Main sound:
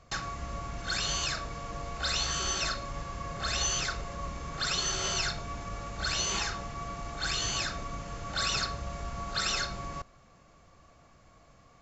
slide rail